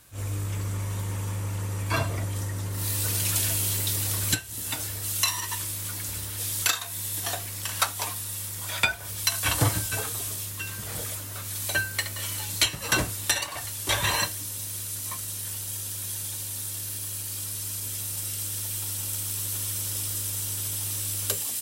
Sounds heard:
cutlery dishes, microwave, running water